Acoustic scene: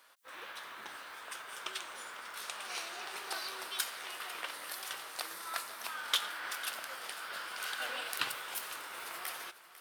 residential area